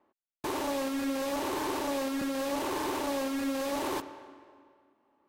Mike Gabber Intro
This shoulg be in the remix pack, its a Hello Flowers screaming sample,
Pitched down, with some distortion and sort of a phase in and out effect. Sounds like a dying cow.